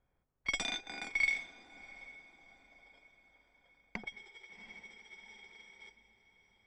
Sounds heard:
coin (dropping), domestic sounds and home sounds